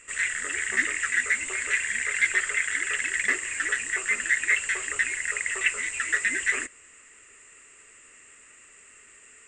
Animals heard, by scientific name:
Boana bischoffi, Boana faber, Leptodactylus latrans, Sphaenorhynchus surdus